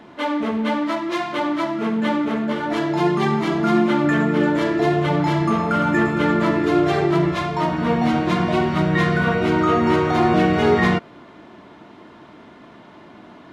Epic song
epic, organ, string, synthesizer